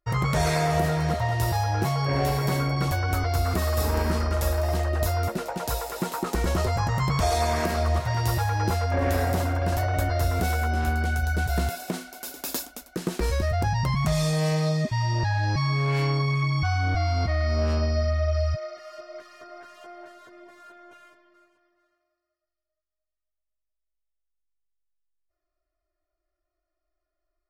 tilted synth dnb remix
DnB remix of Eroika´s "Tilted Synth 1 (140bpm)"
Jammed on the drums to this and added some synth and bassline stuff.
Drums recorded with one mic only(Rode NT1A)
THANK YOU Eroika for uploading so many great and inspiring sounds!!!
Breakbeat, 140bpm, Music, 424976, Uptempo, Drums, DnB, Synth, Electronic, Eroika, Remix